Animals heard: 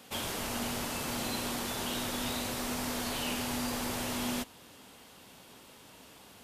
Black-throated Green Warbler, Red-eyed Vireo